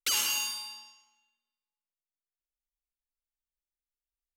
Attack blocked!
This sound can for example be used in animes, games - you name it!
If you enjoyed the sound, please STAR, COMMENT, SPREAD THE WORD!🗣 It really helps!
/MATRIXXX
if one of my sounds helped your project, a comment means a lot 💙